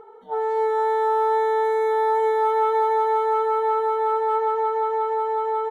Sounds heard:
wind instrument and woodwind instrument, musical instrument, music